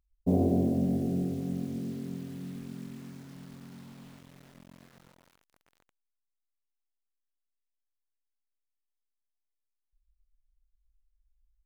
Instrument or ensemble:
timpani